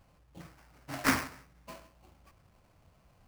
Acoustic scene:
restroom